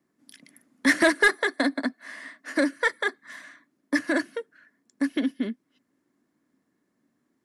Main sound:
laughter